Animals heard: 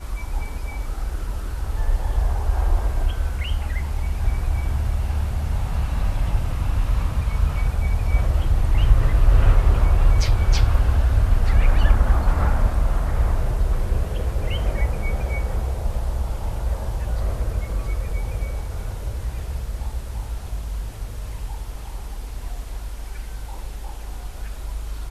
Common Bulbul, Sulphur-breasted Bushshrike